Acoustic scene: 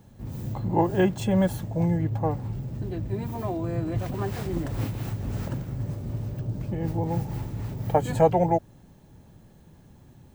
car